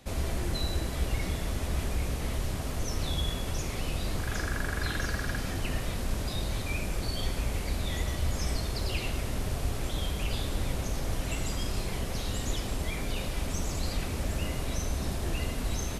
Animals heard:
Gray Catbird, unidentified bird